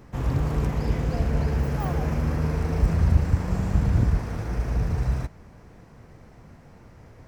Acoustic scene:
street